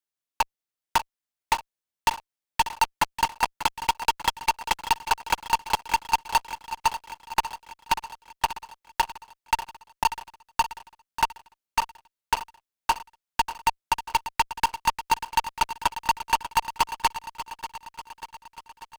Gravado no estúdio com um microfone condensador, de um socador de alho.
Gravado para a disciplina de Captação e Edição de Áudio do curso Rádio, TV e Internet, Universidade Anhembi Morumbi. São Paulo-SP. Brasil.
Recorded in the studio with a condenser microphone, from a garlic punch.
Recorded for the discipline of Capture and Audio Edition of the course Radio, TV and Internet, Universidade Anhembi Morumbi. Sao Paulo-SP. Brazil
alho, apressado, casco, cavalo, coco, coconut, crrida, crushed, de, drum, garlic, hammer, hammered, handcuff, horse, hulk, hurried, hurry, madeira, martelada, martelo, passo, pressa, sapato, shoe, socador, step, tambor, wood